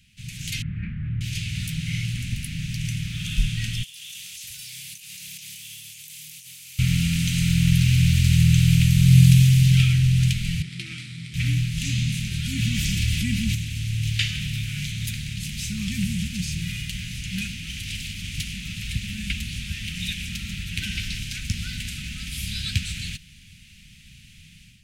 kids playing soccer in front of opera or courtyard +distant traffic Marseille, France2 MS
playing, kids